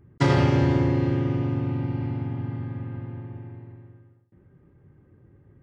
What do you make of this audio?
I made this because I am a huge fan of horror in general. It's free for everyone even if you are a billion dollar company. I only ask for some credit for my work but then again I can't stop you from not doing so :-)
Thank you and have fun!
Ambiance, Creepy, Halloween, Horror, Loop, Piano, Scary, Thriller